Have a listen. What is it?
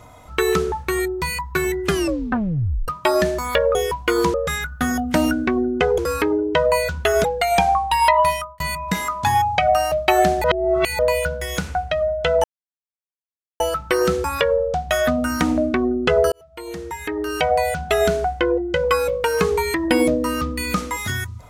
Arcade Game Loop
A simple loop for an arcade game.
If requested: I can make some modifications, including adding a winning/losing measure or two. Or I can make this available with alternative licensing on a case-by-case basis.
I couldn't figure out how to export this as a perfectly timed loop from GarageBand: it always added a few seconds of (near) silence as the sounds faded away. Does anyone know how to do this? I ended up manually chopping off the unwanted (near) silence in Audacity, but it was hard to do an imperfect. ("There must be an easier way!")
arcade-game, loop, arcade-game-loop